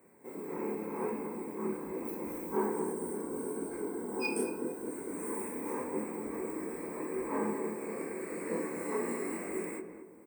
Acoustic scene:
elevator